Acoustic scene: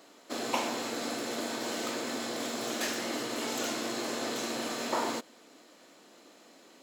cafe